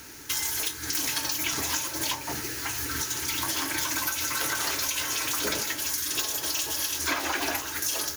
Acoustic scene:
kitchen